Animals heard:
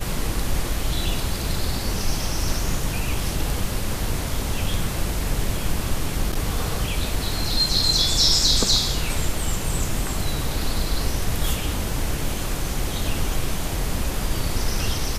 Black-throated Blue Warbler, Black-throated Green Warbler, Blackburnian Warbler, Ovenbird, Red-eyed Vireo